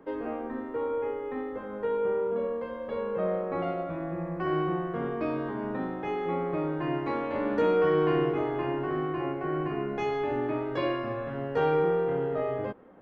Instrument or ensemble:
solo piano